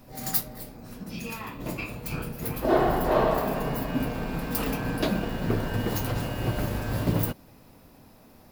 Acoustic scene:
elevator